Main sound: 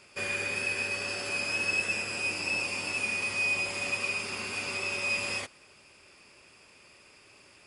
vacuum cleaner